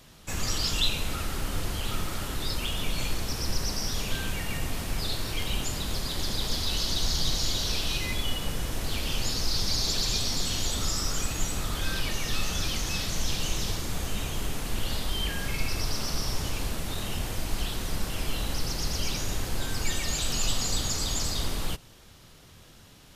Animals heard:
American Crow, Black-and-white Warbler, Black-throated Blue Warbler, Ovenbird, Red-eyed Vireo, Wood Thrush